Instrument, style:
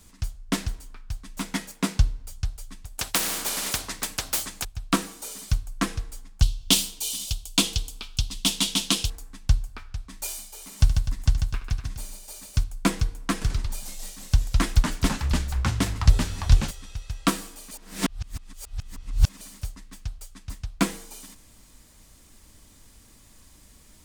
drum kit, rock